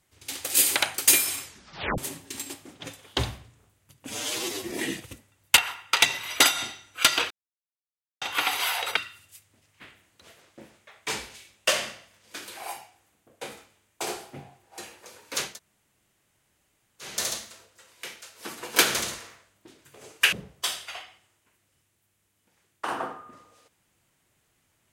Kitchen Sounds - Clattering and Soup in the microwave
Clattering about in the kitchen drawer to get spoons out.
Getting a bowl out.
Shaking a carton of soup up, ripping the top off and pouring it into a bowl.
Tapping the carton to get the rest out and then throwing it into the pedal bin.
Opening the microwave door, putting the bowl of soup in, tapping out the numbers and then turning the microwave on.
Beeps at 1:50 to signal the end then open the door again.
Natural kitchen ambience.
Open, Natural, Ambience, Pedal, Spoon, Utensils, Shaking, Soup, Bin, Kitchen, Foley, Bowl, Microwave, Close, Cooking, Carton, Liquid, Beeps, Clattering